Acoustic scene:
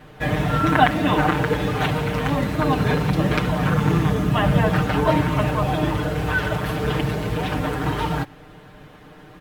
park